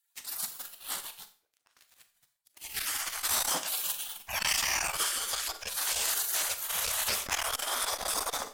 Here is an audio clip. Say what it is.
Solo Zombie 6
Single groaning zombie. Syncs at 08.24.14.
solo, horror, voice, groan, undead, monster, zombie, dead-season